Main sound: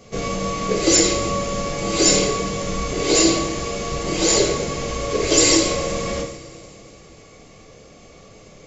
slide rail